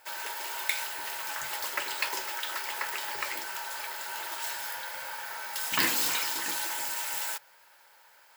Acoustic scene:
restroom